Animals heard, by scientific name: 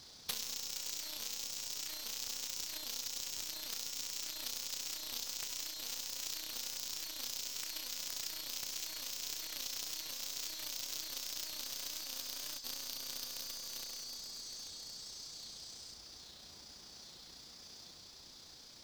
Neotibicen pruinosus